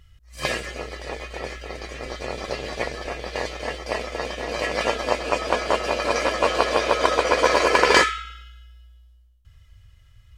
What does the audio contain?
Hubcap rolling away from a car crash and rattling and clanging as it comes to rest. Actually, I needed the sound of a hubcap to add to an auto accident crash sfx and recorded this POT LID in my basement using my laptop computer, Audacity, and an inexpensive condenser mic. Hubcap2 is the pot lid rattling around and coming to rest on the linoleum covered floor in my basement. (The mic was closer to the POT LID for Hubcap2.)
pot-lid, accident, car, clang, linoleum, rattle, metal, auto, automobile, hub-cap, car-crash, hubcap, foley